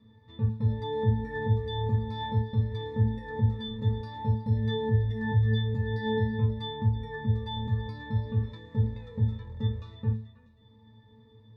Last Dance
beat, rythm, drumn, bass